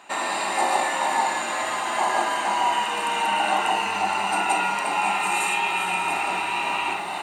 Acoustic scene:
subway